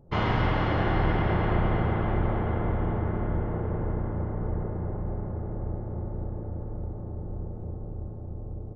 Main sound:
thunder